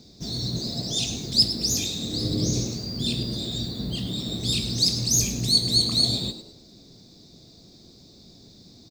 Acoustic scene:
park